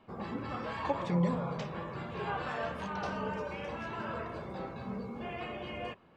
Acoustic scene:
cafe